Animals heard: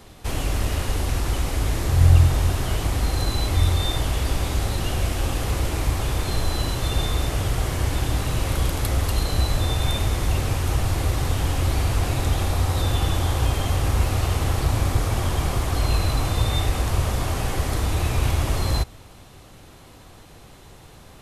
Black-capped Chickadee